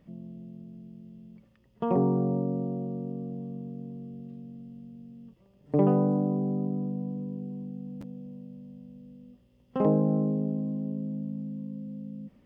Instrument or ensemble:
electric guitar